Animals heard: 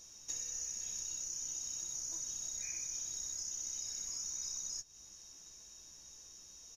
Amazonian Trogon, Black-faced Antthrush, Gray-fronted Dove, Plumbeous Antbird, unidentified bird